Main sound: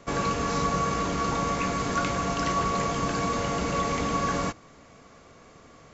pump